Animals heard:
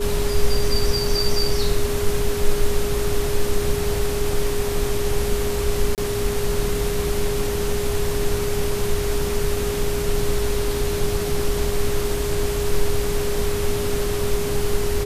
Yellow-rumped Warbler